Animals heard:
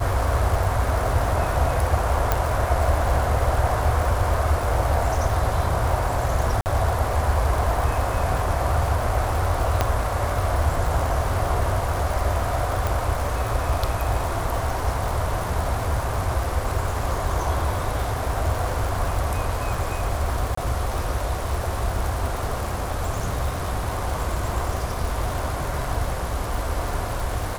Black-capped Chickadee, Tufted Titmouse